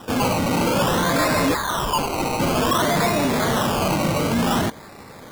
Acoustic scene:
crowded indoor